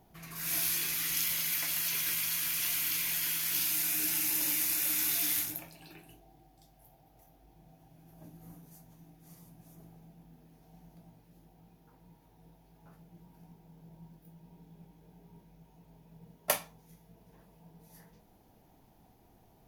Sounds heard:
footsteps, light switch, running water